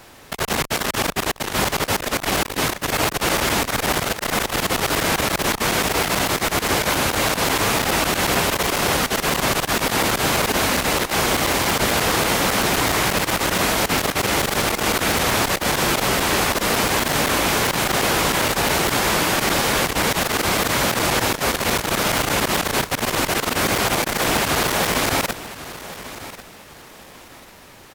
Intermittent radio interference
interference, noise, radio, broadcast, communication, violation